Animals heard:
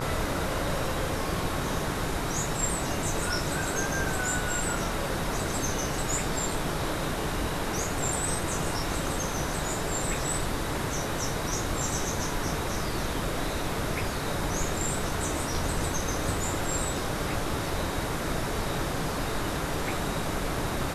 Steely-vented Hummingbird